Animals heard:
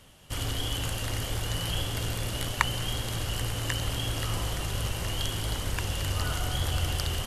Canada Goose